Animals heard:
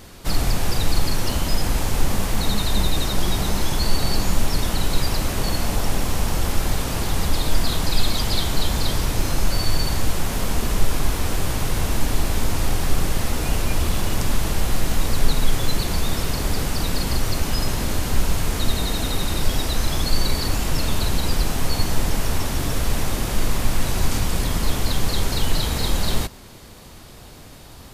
Black-throated Green Warbler, Ovenbird, Swainson's Thrush, Winter Wren